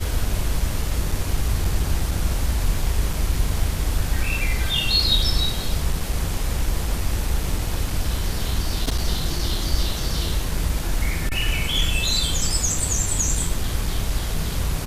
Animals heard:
Black-and-white Warbler, Ovenbird, Swainson's Thrush